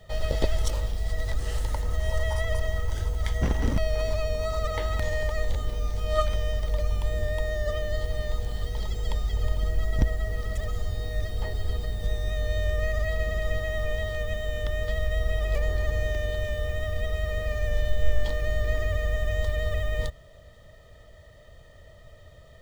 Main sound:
mosquito